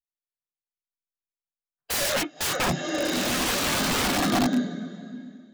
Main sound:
cough